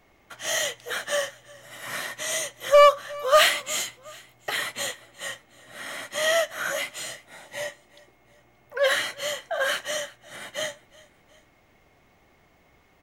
Anguish groans female
anguish groans from a woman, must be panned.